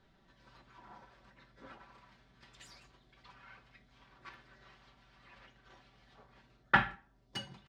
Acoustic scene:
kitchen